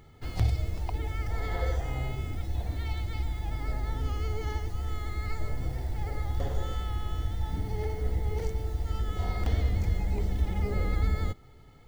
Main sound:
mosquito